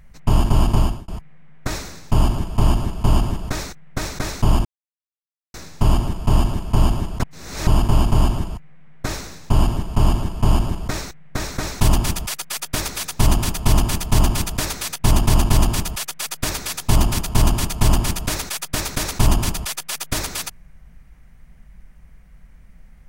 Old drumsoudns, 16 bars, in 130-bpm, retro tapesound.
Simple spice for a breakbeat, techno or electro project.